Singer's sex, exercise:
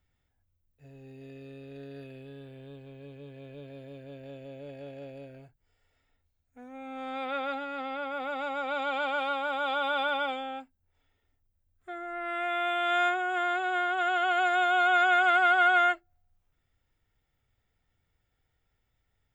male, long tones